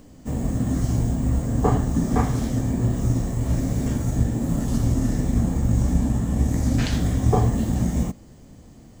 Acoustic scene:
elevator